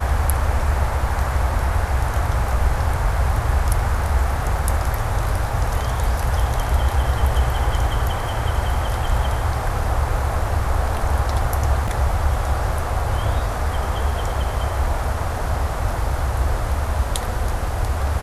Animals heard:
Northern Cardinal